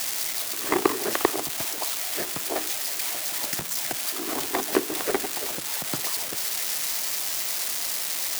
Content warning
german shepherd eating dog food